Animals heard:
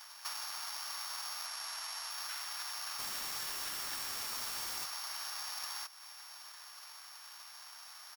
Red-bellied Woodpecker